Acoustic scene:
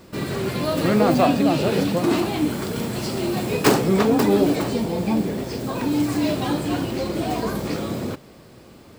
crowded indoor